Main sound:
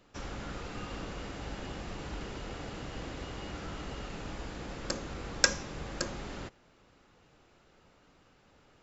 valve